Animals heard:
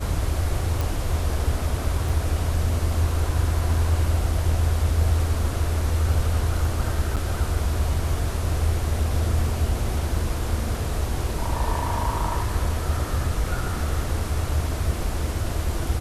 American Crow, unidentified bird